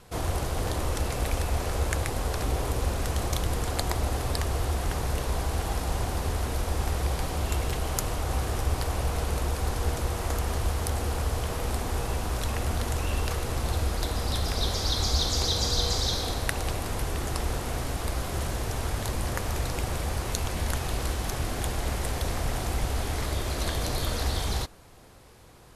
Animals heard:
Ovenbird